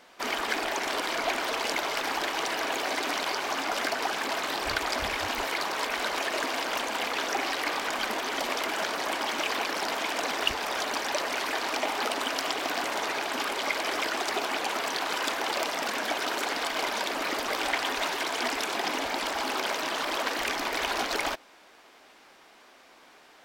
Babbling Brook 01
30 sec clip of the babbling East Allen river running over rocks in Northumberland, England. Taken from HD video recorded using Canon DSLR 3rd June 2017